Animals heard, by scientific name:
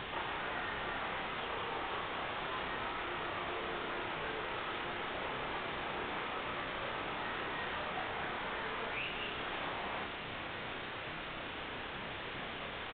Neotibicen pruinosus